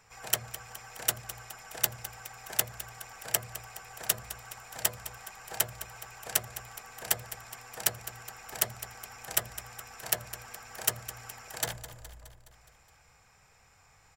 Recording of various sfx made by a vintage radio with a closed tape deck. Recorded with a Tascam DR60D Mkii and a Rode M5 in a controlled room.